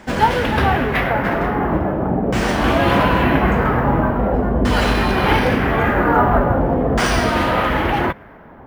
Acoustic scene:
crowded indoor